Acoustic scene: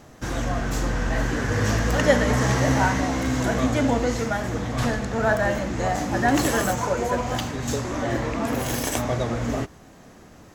restaurant